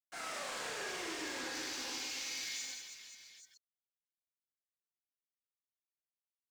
Electronic Sweep Down 1
An old digital camera lens adjusting on power up. Recorded with Tascam DR 05. Processed in Logic Pro 9 using a plate reverb, delay, and automated pitch shifting sweeping downward.
broadcasting, sound